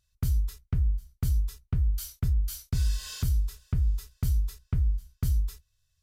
Electronic rock - Red-ox P4 Rhythm drum 01.Mixed, compressed & limited.